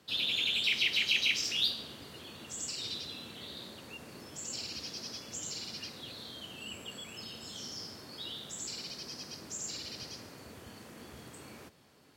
Ambiance in a forest in France, Gers.wind in the trees, many birds, distant streams.Recorded A/B with 2 cardioid microphones schoeps cmc6 through SQN4S mixer on a Fostex PD4.